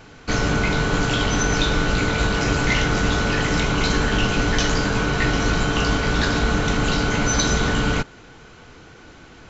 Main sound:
pump